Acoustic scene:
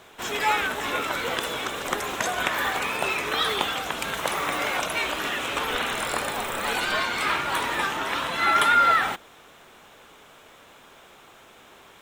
park